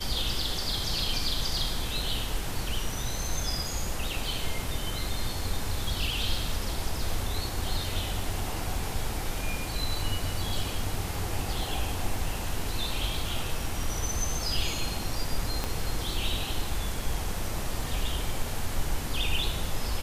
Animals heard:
Black-throated Green Warbler, Eastern Wood pewee, Hermit Thrush, Ovenbird, Red-eyed Vireo